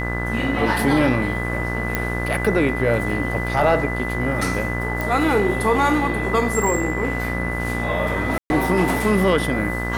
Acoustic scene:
crowded indoor